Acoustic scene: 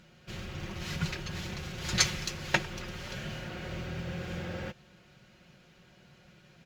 car